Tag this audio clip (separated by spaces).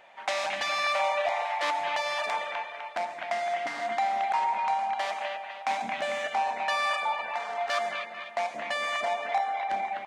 DuB HiM Jungle onedrop rasta reggae roots